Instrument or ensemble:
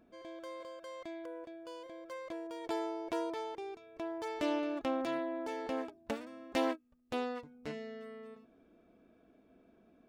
acoustic guitar